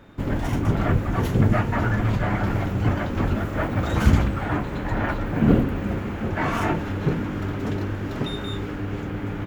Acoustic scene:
bus